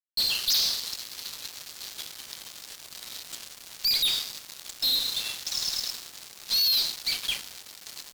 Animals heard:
Eastern Towhee, Gray Catbird